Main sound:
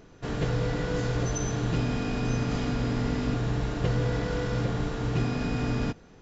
slide rail